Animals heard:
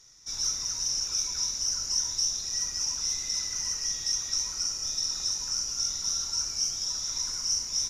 Black-faced Antthrush, Hauxwell's Thrush, Thrush-like Wren, unidentified bird